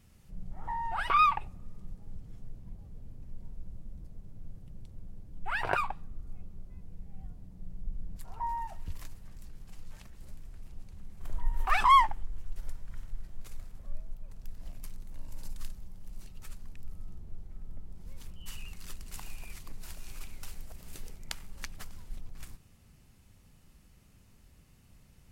Swan Signet Honk and Rustle
The swans were fairly active again at the Newport Wetlands. Unfortunately the air traffic was ridiculous. Nice to get up close to a swan making noises though.
animal, birds, field-recording, locationrecording, nature, swan